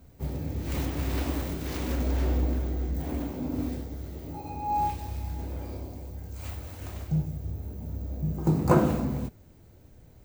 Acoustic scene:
elevator